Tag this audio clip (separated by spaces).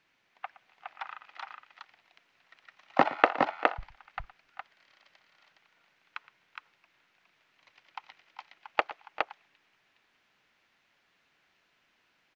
field-recording craking ice